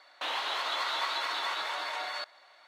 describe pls
Using LMMS and Valhalla Supermassive, I sampled part of my own song and turned it into a few seconds of spacey ambience.
electronic, riser, space, space-pad, synth, UFO